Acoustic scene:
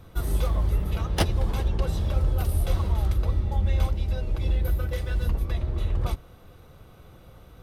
car